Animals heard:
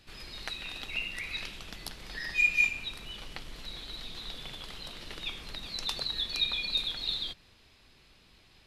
Apapane, Hawaii Akepa, Hawaii Amakihi, Hawaii Creeper, Iiwi, Red-billed Leiothrix